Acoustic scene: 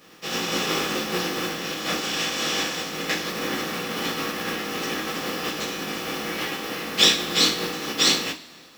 park